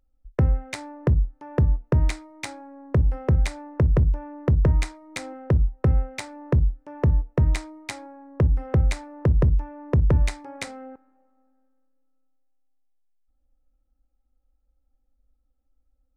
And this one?
One more beat with piano by Decent.
Hip-Hop, kick, decent, beat, music, drum, piano, rap